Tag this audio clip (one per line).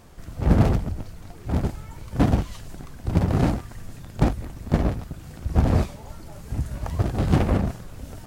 field
recording